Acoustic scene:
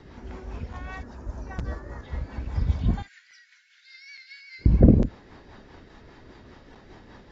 park